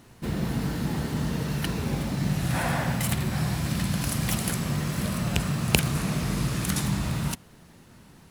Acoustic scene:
residential area